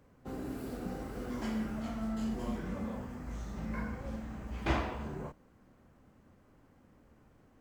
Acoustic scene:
restaurant